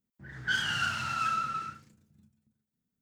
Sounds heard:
car, motor vehicle (road), vehicle